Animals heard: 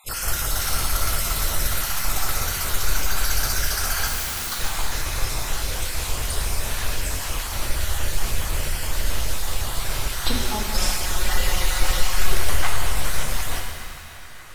Red Squirrel